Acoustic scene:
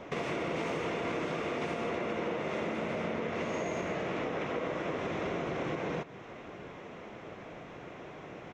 subway